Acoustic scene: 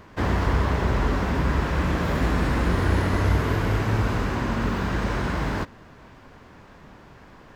street